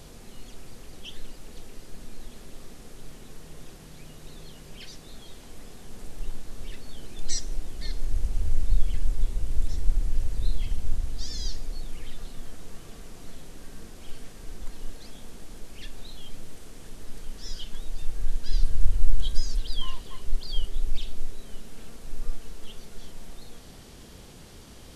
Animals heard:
Hawaii Amakihi